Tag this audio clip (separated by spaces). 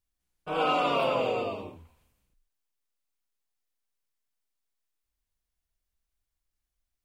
audience auditorium crowd group theatre